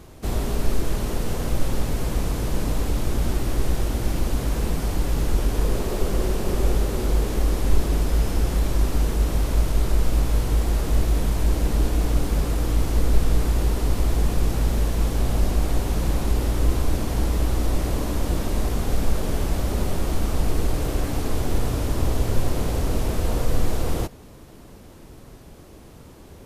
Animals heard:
Black-throated Green Warbler